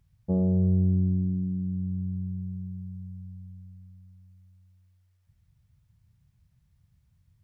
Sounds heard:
bowed string instrument, musical instrument, music